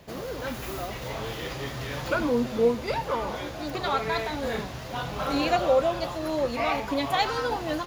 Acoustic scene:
restaurant